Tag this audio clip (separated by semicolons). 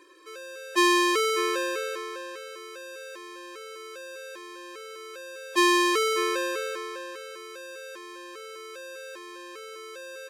alarm; alert; alerts; cell; cellphone; mojomills; phone; ring; ring-tone; ringtone